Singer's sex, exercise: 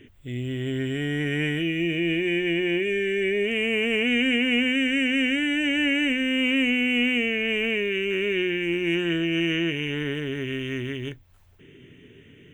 male, scales